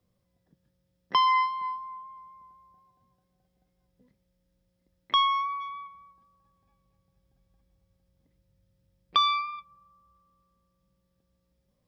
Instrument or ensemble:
electric guitar